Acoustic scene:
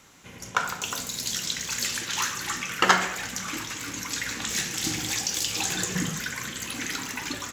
restroom